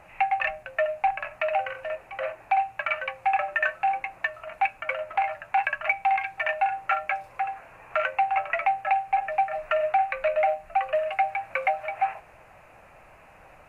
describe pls
The famous chime noise recorded on the old Olympus V-90 played live and recorded with DS-40.